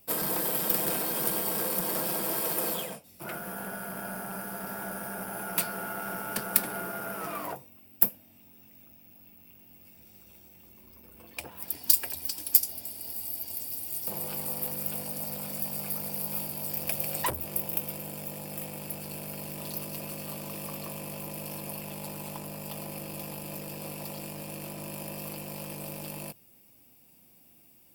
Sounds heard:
coffee machine, running water